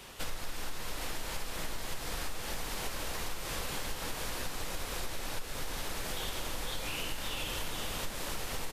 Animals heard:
Scarlet Tanager